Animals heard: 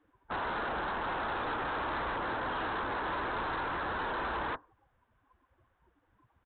Red-eyed Vireo